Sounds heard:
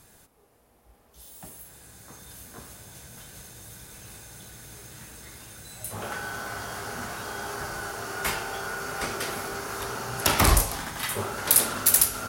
coffee machine, running water, window open close